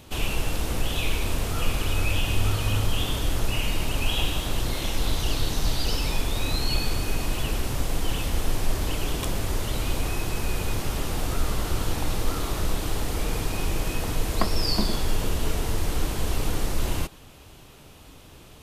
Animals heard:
Eastern Wood pewee, Ovenbird, Red-eyed Vireo, Scarlet Tanager, Tufted Titmouse